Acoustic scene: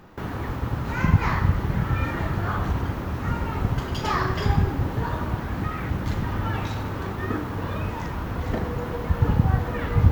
residential area